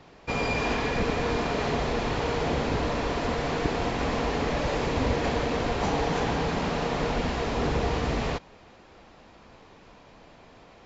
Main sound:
fan